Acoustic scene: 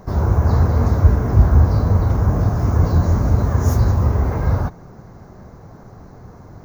park